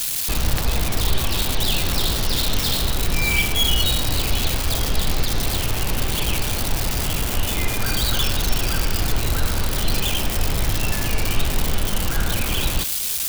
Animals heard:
Eastern Wood pewee, Hermit Thrush, Ovenbird, Red-eyed Vireo, Wood Thrush